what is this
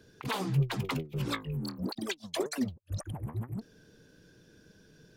glitch grains midbass 1
freaky, digital, bent, heavy, glitch, midbass, circuit, dubstep, riddim